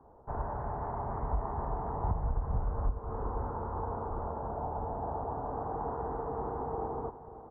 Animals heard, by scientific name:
Megatibicen pronotalis